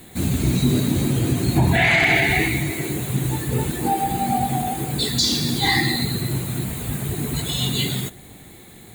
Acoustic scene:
elevator